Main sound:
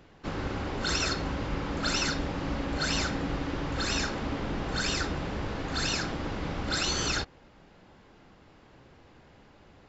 slide rail